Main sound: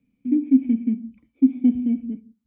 laughter